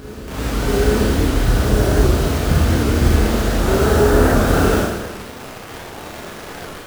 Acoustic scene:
residential area